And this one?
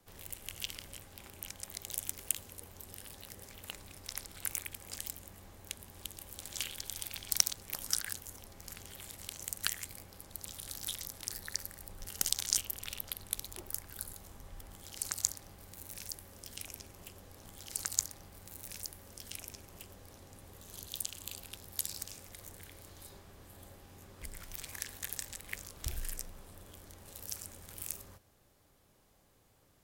Slimy flesh
The sound of kneading a piece of raw meat in my hand. It was gross, but I like the results :)